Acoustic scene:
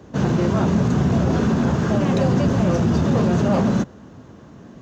subway